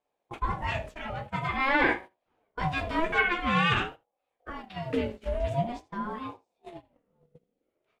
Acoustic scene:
elevator